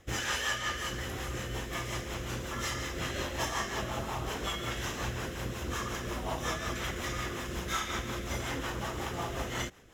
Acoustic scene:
restaurant